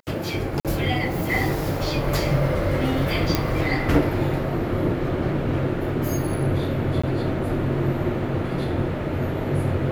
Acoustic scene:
elevator